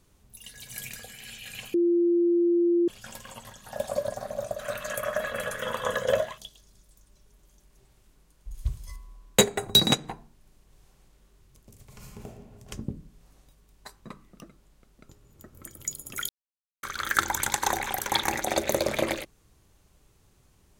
201122 05 A Nice Cup of Tea
The porcelain teapot lid is lifted, water is poured in and the lid replaced. a cupful is poured, the liquid is stirred and the spoon returned to the saucer. A drink is taken and an appreciative 'ahhh' is heard.